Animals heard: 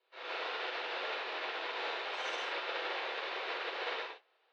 Hawaii Amakihi